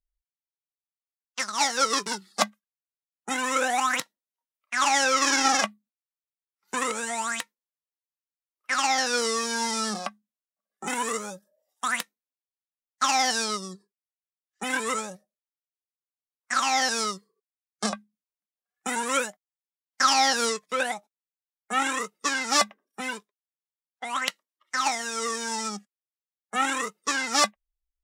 Groan Toy Long
I recorded my favorite odd groan toy. These are the long slides, some parts have the slap of the whistle hitting the end of the tube. Recorded with my Sennheiser 416 on a Tascam DR-680.
416, dr-680, field, groan, long, recording, sennheiser, short, slap, slide, tascam, toy